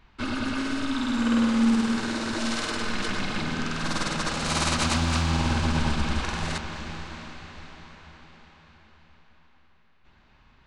Processed Babbling Brook 3
Originally a recording of a brook in Vermont (see my Forest Ambience sound pack), time stretched and pitch shifted in BIAS Peak and processed with Sean Costello's Valhalla Room reverb.
brook, stream, processed, time-expansion, field-recording, abstract-sound